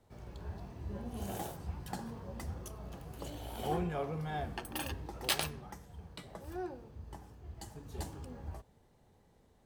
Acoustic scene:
restaurant